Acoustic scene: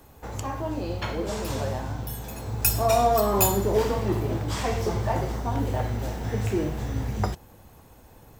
restaurant